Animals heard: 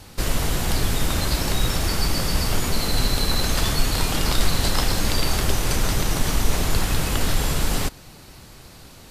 Golden-crowned Kinglet, Winter Wren